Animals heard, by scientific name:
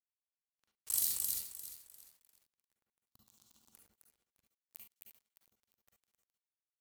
Chorthippus albomarginatus